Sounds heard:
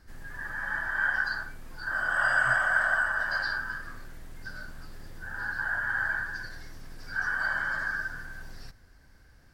breathing, respiratory sounds